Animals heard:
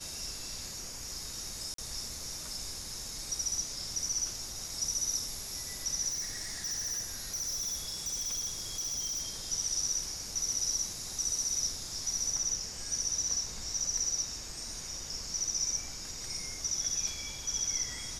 Amazonian Barred-Woodcreeper, Amazonian Grosbeak, Black-faced Antthrush, Cinereous Tinamou, Thrush-like Wren, White-necked Thrush